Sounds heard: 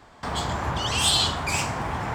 squeak